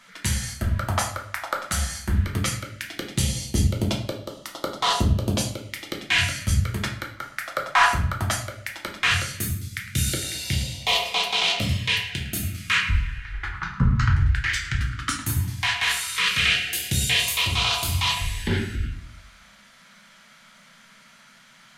IjonTichy groover drum xp 1 dubreakfiller-rwrk
remix of "groover drum xp 1" added by IjonTichy (see remix link above)
some edits, accelerated, little touch of delay and reverb, phaser, gentle compression.
construction kit consist in 3 individual macro loops:
first - linear, second - syncopated, third - dubreak
beat, breakbeat, delay, dj, dnb, drum, drumandbass, dub, dubstep, effect, fill, filter, funky, groove, loop, percussive, processing, remix, reverb, rhythm, speed, syncopate